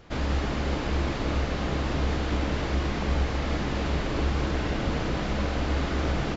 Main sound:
fan